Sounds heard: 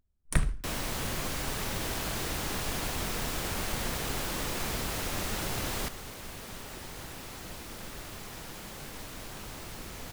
slam, door, domestic sounds and home sounds